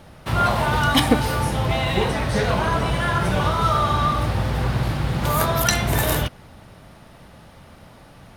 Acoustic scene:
restaurant